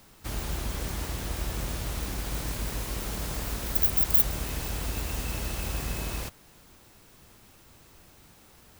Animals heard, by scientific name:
Ephippigerida areolaria